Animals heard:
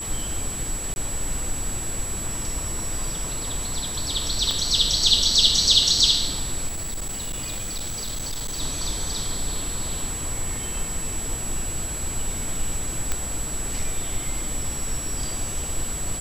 Black-throated Blue Warbler, Black-throated Green Warbler, Ovenbird, Wood Thrush